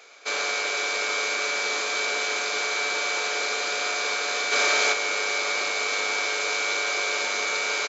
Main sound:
pump